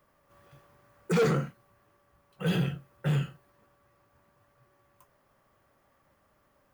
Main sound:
throat clearing